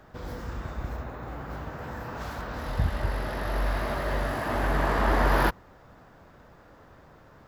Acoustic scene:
residential area